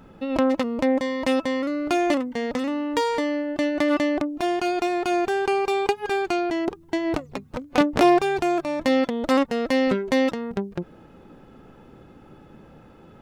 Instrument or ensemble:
acoustic guitar